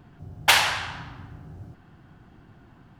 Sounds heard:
clapping, hands